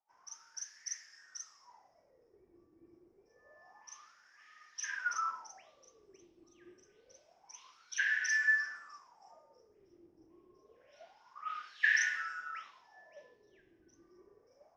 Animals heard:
Black-faced Antthrush, Bright-rumped Attila, Gray Antbird, Screaming Piha